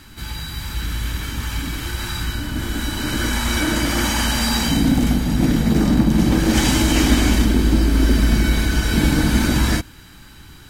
A few diesel engines pass from right to left. There is a lot of dynamic range so turn it up for best results. There is a really nice shot of steam or something right in front of the mics.
Recorded with a pair of AT4021 mics into a modified Marantz PMD661 and edited with Reason.